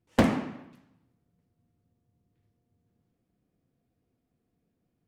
box falls (2)
Large empty cardboard box falls near microphone on concrete floor.
Recorded with AKG condenser microphone M-Audio Delta AP
box, cardboard, crash, foley, soundeffect, thud